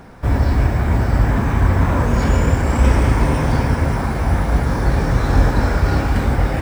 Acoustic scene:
residential area